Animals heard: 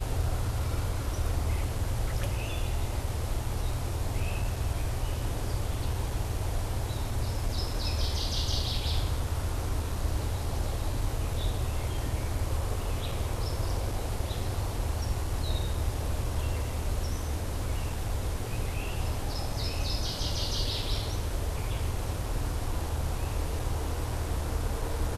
Gray Catbird, Great Crested Flycatcher, Northern Waterthrush